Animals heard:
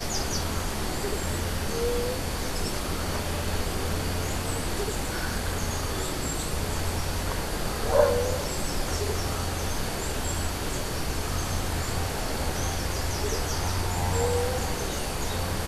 Andean Motmot, Slate-throated Redstart